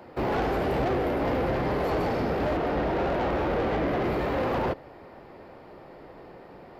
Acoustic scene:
crowded indoor